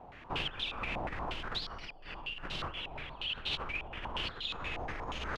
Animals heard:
Brown Creeper, Eastern Wood pewee, Red-eyed Vireo, Scarlet Tanager